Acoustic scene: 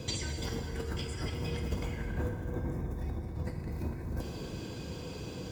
car